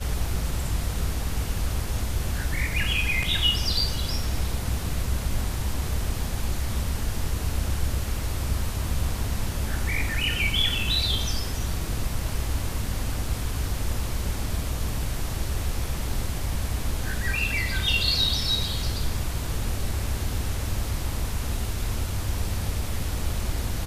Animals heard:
Ovenbird, Swainson's Thrush